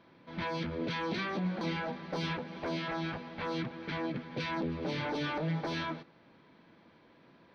transmission sent yet confused
Space synth delays with guitar. The transmission was sent but it appears to be garbled. We might be receiving a response.
noise, effect, sound-effect, electronic, fx, guitar, wave, sound, space, electric, synth